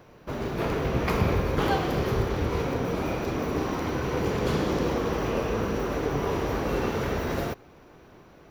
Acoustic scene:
subway station